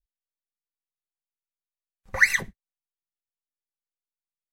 1-2 Laser gun
Czech, Panska, CZ